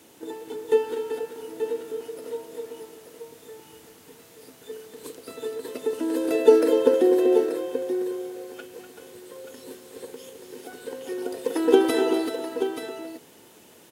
Charango improv
Very quiet Charango (small Andean stringed instrument) improvisation.
charango, improvisation, plucked, string